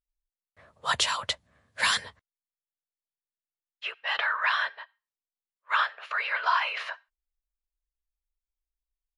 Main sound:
speech